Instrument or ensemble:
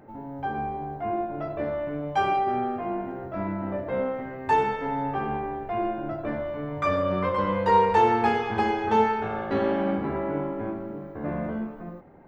solo piano